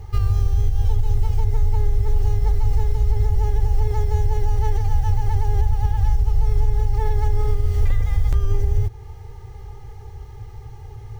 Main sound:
mosquito